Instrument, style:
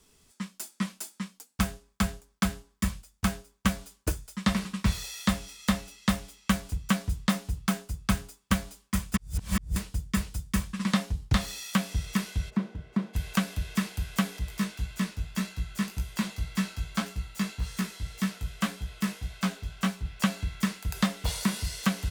drum kit, soul